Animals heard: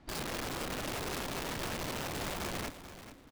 Black-throated Green Warbler, Blue-headed Vireo